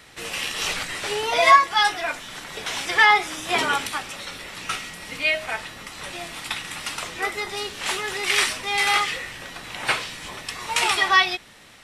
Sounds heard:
conversation, speech, human voice